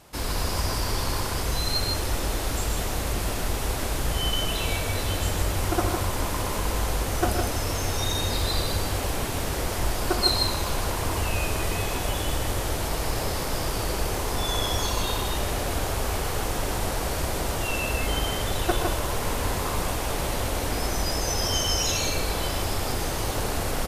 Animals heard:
Hermit Thrush, Hermit Warbler, Orange-crowned Warbler